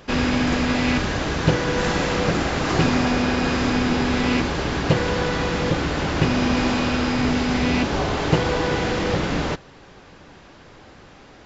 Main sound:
slide rail